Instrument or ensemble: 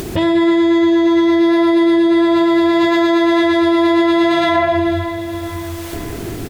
cello